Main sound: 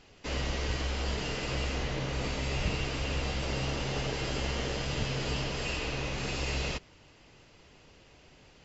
fan